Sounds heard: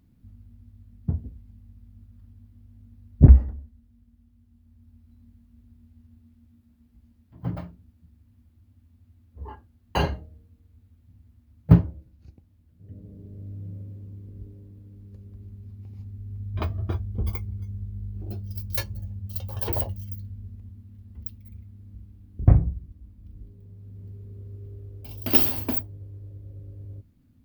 cutlery dishes, microwave